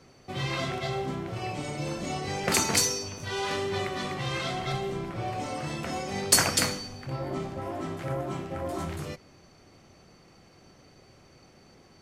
Mexican Dance-Street Fair
June 12, 2010 in Cambridge, Mass. While making field recordings, I stumbled upon a street fair where people were performing a Mexican sword dance.
dance, fair, mexican, street, sword